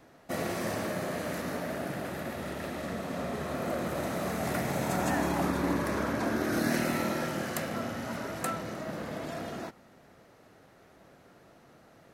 This recording was made in Medina, Marrakesh in February 2014.